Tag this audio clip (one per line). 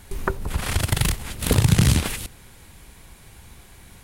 foot
footstep
frost
ice
leaves
running
snow
step
walk
winter